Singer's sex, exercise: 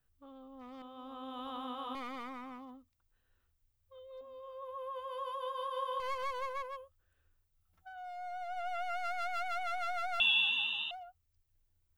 female, long tones